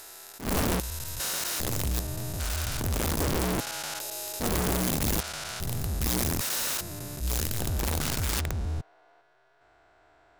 hip hop dub.
This drum loop has a dubby vibe to it
drums, funky, groovy, hop, percs, dance, loop, beat, hip, beats, percussion-loop, drum-loop